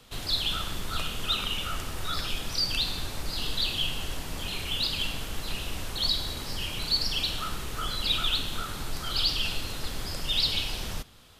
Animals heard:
American Crow, Red-eyed Vireo